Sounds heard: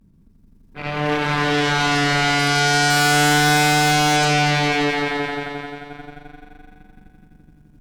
bowed string instrument, musical instrument, music